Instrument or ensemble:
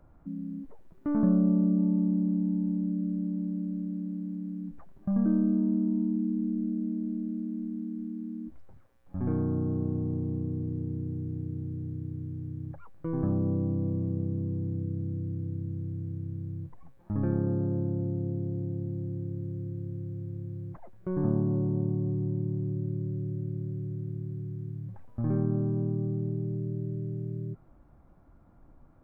electric guitar